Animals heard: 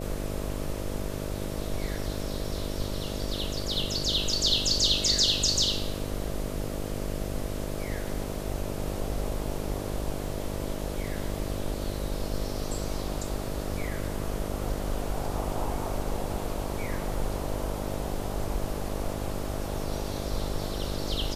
Black-throated Blue Warbler, Ovenbird, Veery